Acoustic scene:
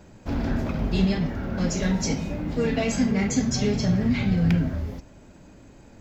bus